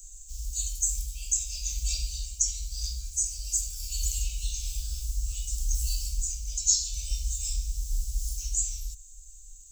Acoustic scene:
subway